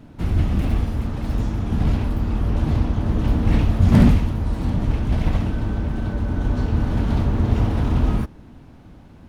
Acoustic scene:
bus